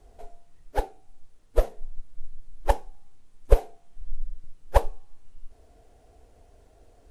whoosh- fake punch/hit sound
A quick busrt of wind that sounds like a fake punch or fast attack.
Good for comic/film/animation
Sound made by moving thin stick through air very quickly
fast, hit, punch, speed, whip, whoosh, wind